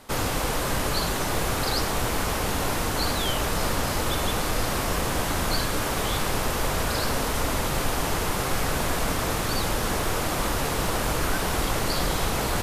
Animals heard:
Dusky Flycatcher, Evening Grosbeak